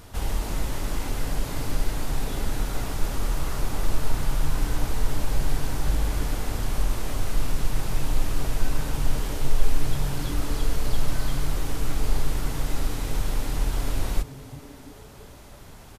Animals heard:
American Crow, Ovenbird